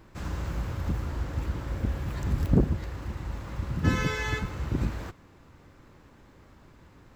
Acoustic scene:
street